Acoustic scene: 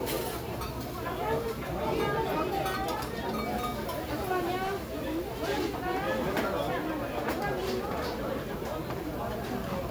restaurant